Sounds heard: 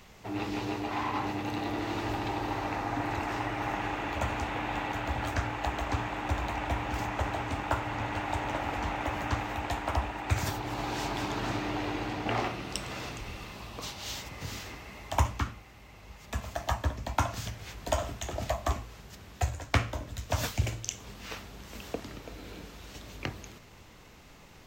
keyboard typing